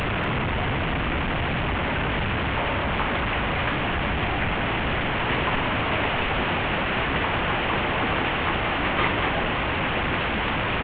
Afternoon thunderstorm in Rio Rancho, New Mexico. Rain, thunderclaps, and ambient noises (birds chirping, cars driving by, dogs barking) audible. Recorded using: Sony MZ-R700 MiniDisc Recorder, Sony ECM-MS907 Electret Condenser.
new-mexico, field-recording, rain, thunderstorm, thunder, ambient